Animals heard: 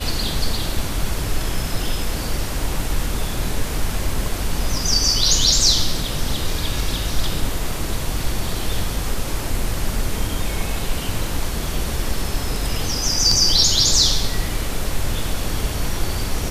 Black-throated Green Warbler, Chestnut-sided Warbler, Ovenbird, Wood Thrush